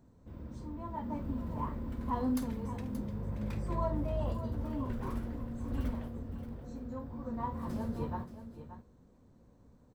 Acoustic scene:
bus